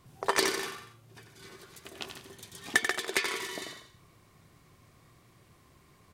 Rolling Can 12
Sounds made by rolling cans of various sizes and types along a concrete surface.